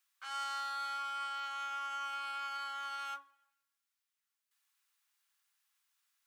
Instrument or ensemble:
contrabass